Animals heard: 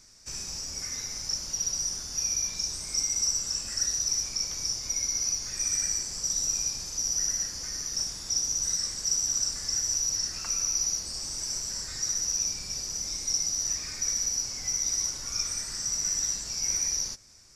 Hauxwell's Thrush